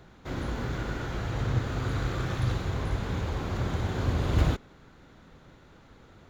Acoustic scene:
street